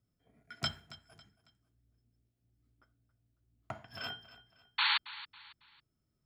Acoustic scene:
kitchen